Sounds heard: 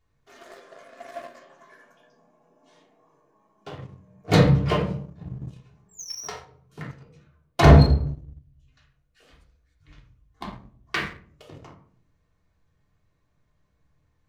door open close, footsteps, toilet flushing